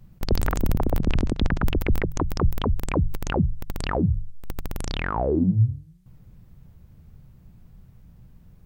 analog burbles
Deep and noisy weirdness from a Nord Modular synthesizer.
nord, synth, splat, modular, weird, digital, sound-design, synthesis